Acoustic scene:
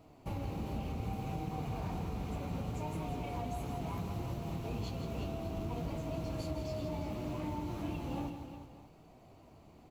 subway